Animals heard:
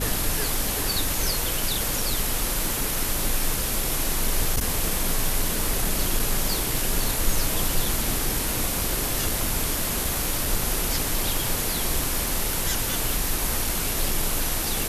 Erckel's Francolin, Hawaii Amakihi, Yellow-fronted Canary